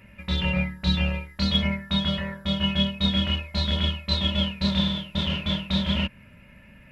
a freehanded introplay on the yamaha an1-x.
an1-x, freehand, played, syntheline, yamaha